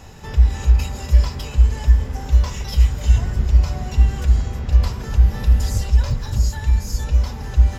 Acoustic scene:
car